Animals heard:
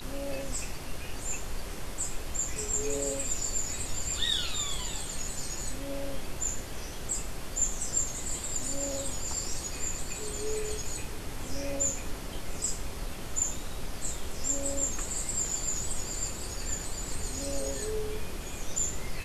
Roadside Hawk, Scrub Tanager, White-tipped Dove, unidentified bird